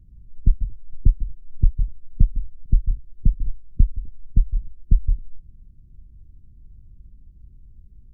Heartbeat Fast
This is a imitative heartbeat recording. I recorded using a contact microphone (Korg CM-200) connected to my Focusrite 2i2 interface. I attached the microphone to the tip on my middle finger, then with my middle and index finger tapped gently where my finger meets my palm.
This recording features a Fast Heartbeat rhythm.
I used a Low pass filter to remove most of the treble making the recording sound more accurate to an actual heartbeat. I also removed a low buzz caused by be having to crank the gain high to get my intended sound.
Heart-Beat, Heartbeat, beat, korg, workout